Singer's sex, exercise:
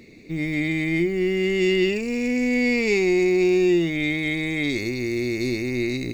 male, arpeggios